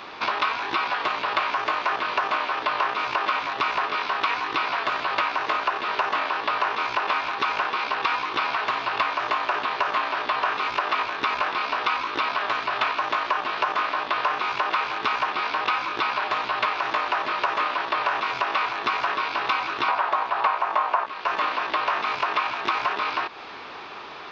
industrial clap delay
clap, delay, rythm, panning, ambience, ambient, loop, glitch, dance, clapping, techno, electro, electronic, rhytmic, sfx, expeimental, industrial, noise, pan, effect